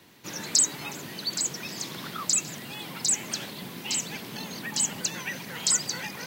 black winged stilts calls and chirps from other birds